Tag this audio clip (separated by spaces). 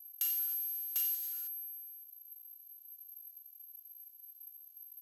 hits hammertone drums a oneshot beatz than higher glitch distorted 505 bent circuit